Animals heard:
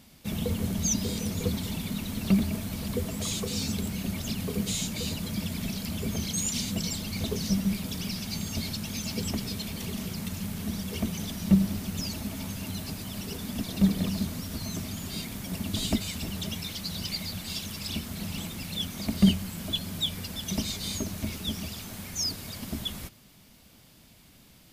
Rattling Cisticola, Red-cheeked Cordonbleu, Scarlet-chested Sunbird